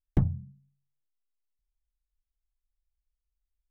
This was for a dare, not expected to be useful (see Dare-48 in the forums). The recorded sound here was a big, thin, plastic salad bowl (the disposable kind you get from catered take-out) being hit by something. The mixed sound was a complex drum-like percussion sound sound I created in Analog Box 2, along with the impulse (resampled to 4x higher pitch) used in the kick drum sound also from Analog Box 2. This one is supposed to fill the role of a floor tom. A lot of editing was done in Cool Edit Pro. Recording was done with Zoom H4n.